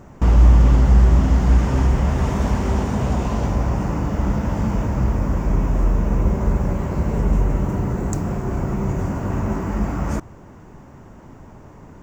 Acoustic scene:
residential area